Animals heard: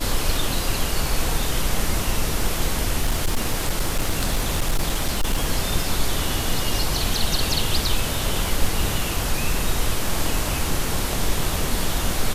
Northern Waterthrush, Purple Finch, Winter Wren